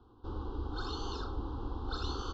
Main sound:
slide rail